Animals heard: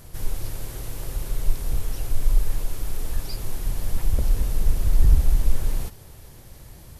Hawaii Amakihi